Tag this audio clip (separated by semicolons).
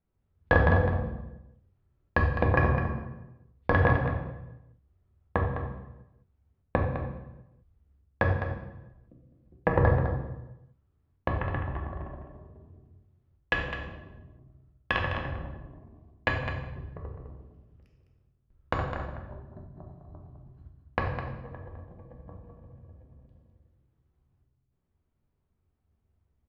caida; close-up; drop; impact; madera; wood